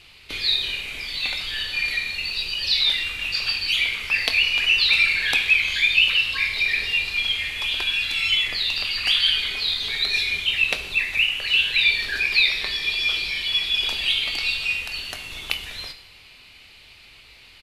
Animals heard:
Hawaii Amakihi, Iiwi, Red-billed Leiothrix